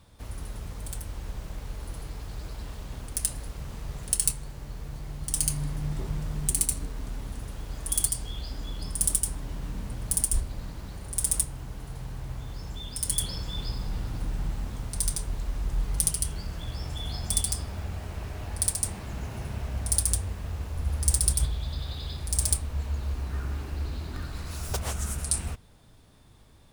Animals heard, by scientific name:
Platypedia minor